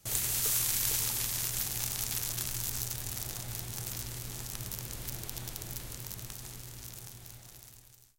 White Noise Intro
Some sounds I picked up from my new katana sleeves using a Sony ux560f recorder.
UX560F, intro, katana, sleeves, ICD, white-noise, cards, sony